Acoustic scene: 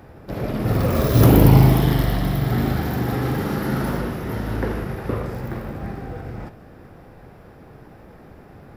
residential area